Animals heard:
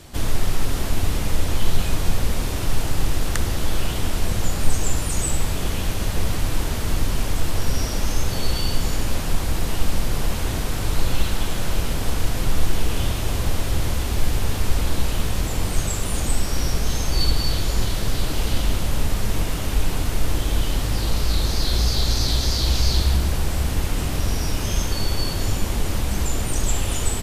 Black-throated Green Warbler, Blackburnian Warbler, Ovenbird